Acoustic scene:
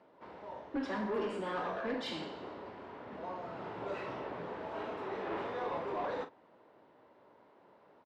subway station